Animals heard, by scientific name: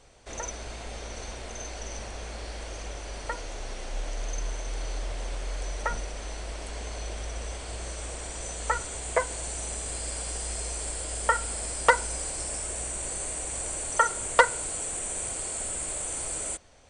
Boana faber